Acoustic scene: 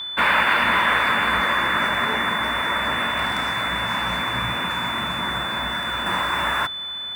street